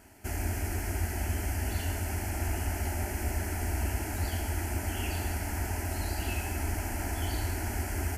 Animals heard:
Red-eyed Vireo